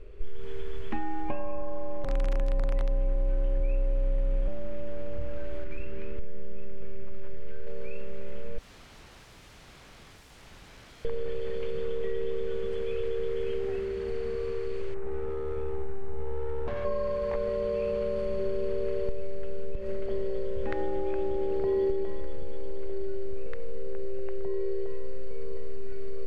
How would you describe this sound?
temple bells
wind chimes in the rain with birds or other nature sounds in the background in Hawaii
bells, birds, chimes, gong, Hawaii, meditation, ringing, wind